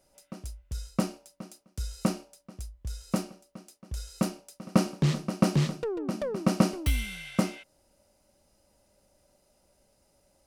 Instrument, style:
drum kit, funk